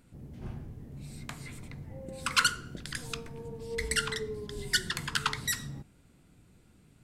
Marker on a white board
squeaking, marker, white-board, office